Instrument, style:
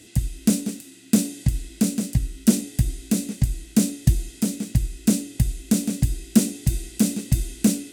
drum kit, rock